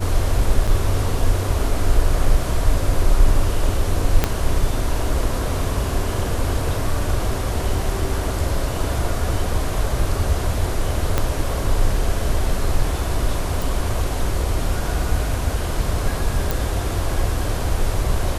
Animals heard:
Canada Goose